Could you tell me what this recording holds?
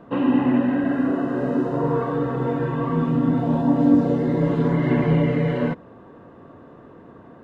Darkness Of the mind
Sounds made Using virtual instruments. This makes the sound alot sharper to hear and makes many instruments sound clearer than other instruments you can't hear before.
Room, Residential, City, Street, Indoors, Industrial, Tone, Road, Pass, Traffic, Distant